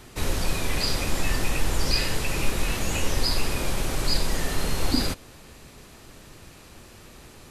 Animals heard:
unidentified bird